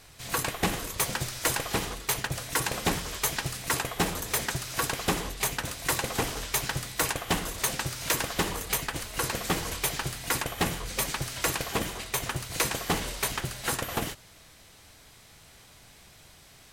Pinning Machine 02
Automatic Pinning Machine installing small steel pins into steel strip at saw factory. Recorded with Edirol R44 recorder and Rode NT4 microphone.